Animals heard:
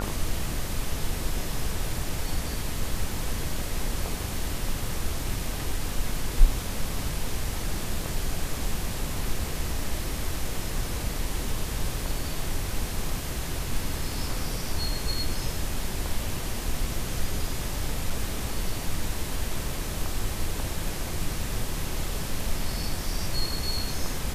Black-throated Green Warbler